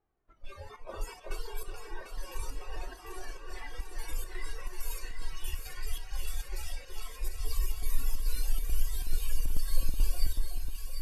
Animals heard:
Eurasian Skylark